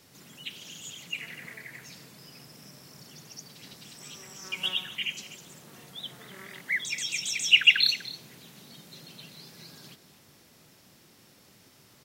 Nightingale song recorded in the scrub, other bird (Serin, Warbler) calls in background.